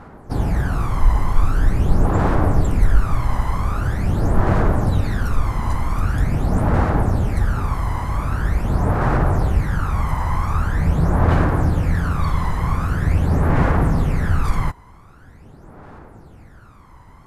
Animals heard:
Black-capped Chickadee, Northern Flicker